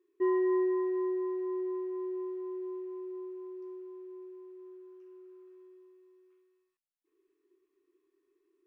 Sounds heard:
bell